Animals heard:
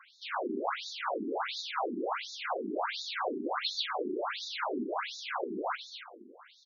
American Goldfinch